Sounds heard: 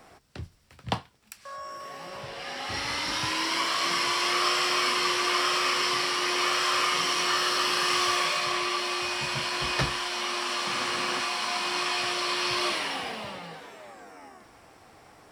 footsteps, vacuum cleaner